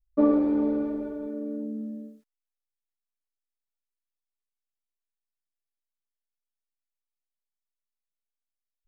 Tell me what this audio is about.
Here's an ambient horror logo that can be used as an intro title sound effect or as an atmospheric element in a horror movie. Made in FL Studio using the Kinetic Metal plugin from Native Instruments.
creaking, dark, intro, door, cool, creepy, weird, sinister, suspense, horror, drone, deep, soundscape, sfx, spooky, ambient, artificial, creaky, sound, metal, atmosphere, title, reverb, haunted, freaky, logo, pad, effect, industrial, scary